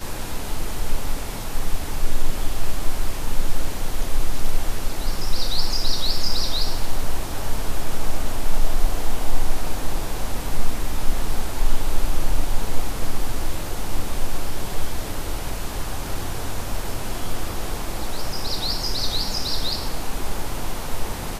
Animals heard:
Common Yellowthroat